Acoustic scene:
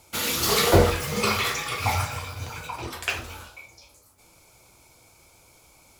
restroom